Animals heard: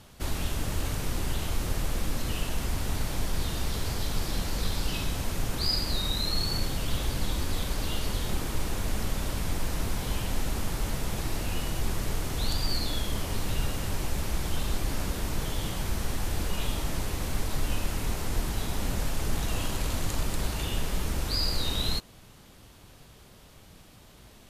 Eastern Wood pewee, Ovenbird, Red-eyed Vireo